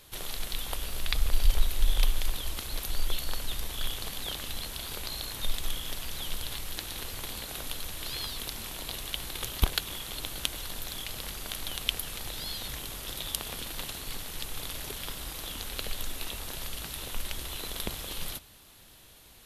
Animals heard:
Eurasian Skylark, Hawaii Amakihi